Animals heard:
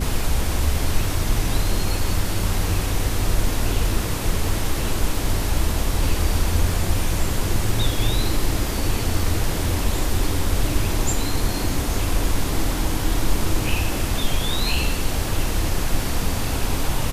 Black-capped Chickadee, Black-throated Green Warbler, Eastern Wood pewee, Great Crested Flycatcher